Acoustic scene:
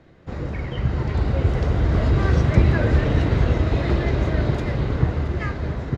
park